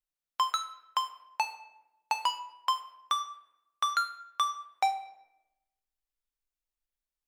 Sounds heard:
ringtone, telephone, alarm